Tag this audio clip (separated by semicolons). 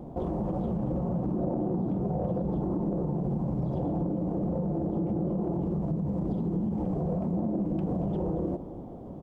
ambience; apino; car; fieldrecording; Kaszuby; noise; plane; Poland; rural; street; sunday; village